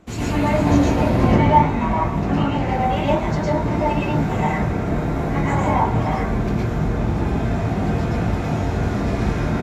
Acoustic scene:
subway